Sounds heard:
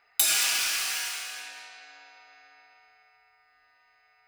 hi-hat, cymbal, percussion, musical instrument, music